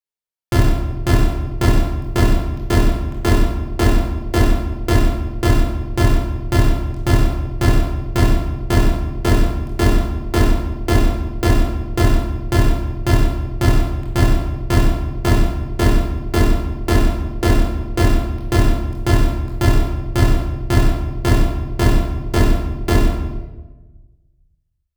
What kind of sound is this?
KickingLoop 110bpm
Output from an analog box circuit I threw together to experiment with layering different components to get a satisfying kick drum sound. To complete the picture, it has not only a bass line (which alternates between a staccato and legato style) but also some tick-tocky kind of metallic rhythm thingie. All of these sounds and their control are the result of running the Analog Box circuit. I suppose this could be used as the core of a more useful musical piece, if you can figure out how to follow what the bass is doing. :-) I did cut it such that it could loop (using Cool Edit Pro), and you could pretty easily re-cut it elsewhere, but it's not as long as you might prefer.
kick, synthetic